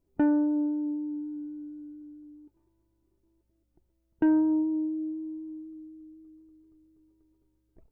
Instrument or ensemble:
electric guitar